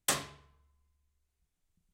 Junk Snare
Snare made of rusty metal scraps
metallic, junk, scrap, drum, snare, drums